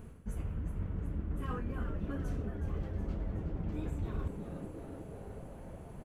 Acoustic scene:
bus